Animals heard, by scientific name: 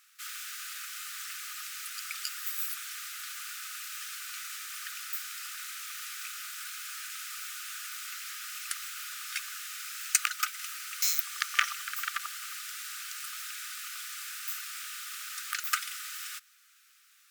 Poecilimon thessalicus